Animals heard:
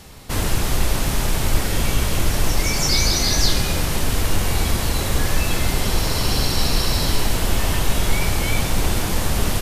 Chestnut-sided Warbler, Pine Warbler, Tufted Titmouse, Wood Thrush